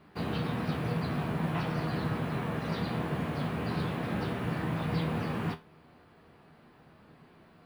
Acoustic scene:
park